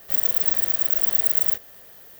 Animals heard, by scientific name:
Conocephalus fuscus